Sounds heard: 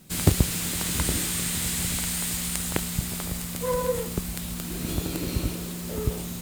fire